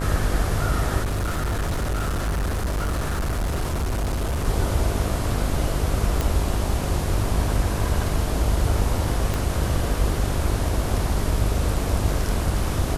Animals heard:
American Crow, unidentified bird